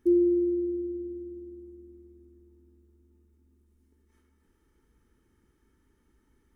Sansula 04 F' [RAW]
Nine raw and dirty samples of my lovely Hokema Sansula.
Probably used the Rode NT5 microphone.
Recorded in an untreated room..
Captured straight into NI's Maschine.
Enjoy!!!
acoustic, sample, metal, percussion, mbira, raw, simple, kalimba, tines, thumb-piano, sampling, tine, sample-pack, one-shot, note, sansula, recording, single-note